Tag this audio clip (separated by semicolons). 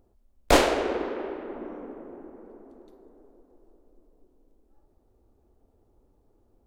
explosion; gun; rifle; hunt; projectile; firing; fire; shoot; shot; gunshot; weapon; shooting